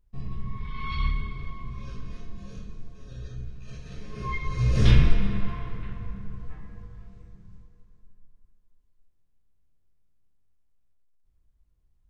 Sound made by bowing a detuned guitar tied to a clothes hanger. Recorded with two contact microphones. No effects were added, the apparent reverb tails are the waves resonating within both the guitar and the metallic clothes hanger.